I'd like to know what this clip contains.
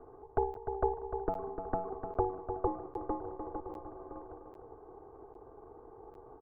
bleeps and bloops made with reaktor and ableton live, many variatons, to be used in motion pictures or deep experimental music.